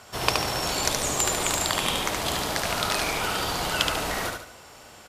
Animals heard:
American Crow, American Robin, Black-throated Green Warbler, Blackburnian Warbler, Red-eyed Vireo